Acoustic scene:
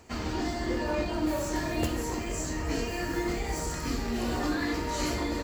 crowded indoor